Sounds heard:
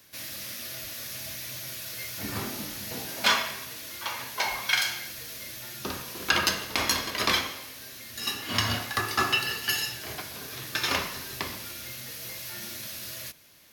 cutlery dishes, phone ringing, running water